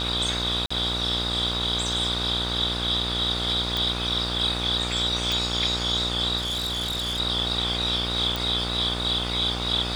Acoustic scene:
park